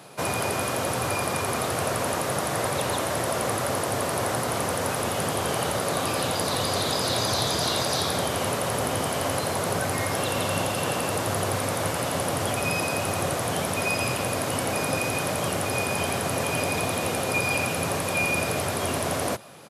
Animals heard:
Blue Jay, Ovenbird, Red-winged Blackbird